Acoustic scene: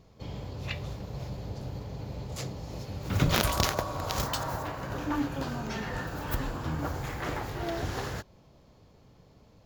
elevator